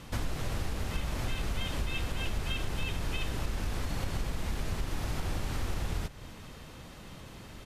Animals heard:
Red-breasted Nuthatch